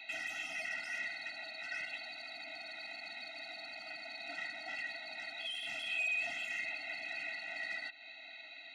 Flying Fox 1
A colony of Flying Foxes jostle for position one night, in the trees at Palm Cove (Queensland, Australia). Pteropus conspicillatus also known as the Spectacled Fruit Bat, lives in Australia's north-eastern west regions of Queensland. It is also found in New Guinea and nearby islands.
Recording chain: Panasonic WM61-A home made binaural mics - Edirol R09HR recorder.